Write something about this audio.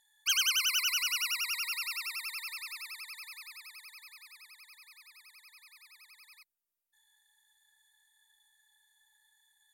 Simple FX sounds created with an oscillator modulated by an envelope and an LFO that can go up to audio rates.
LFO starts at audio rates.
Created in Reason in March 2014
Reason, FM